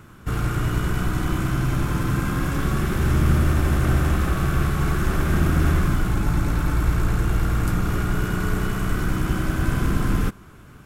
Neoplan N4020 recorded using Zoom H4N
Bus, H4N